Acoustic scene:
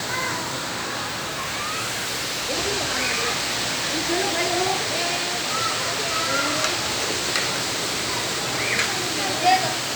park